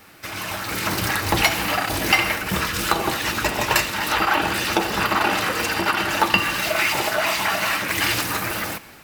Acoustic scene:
kitchen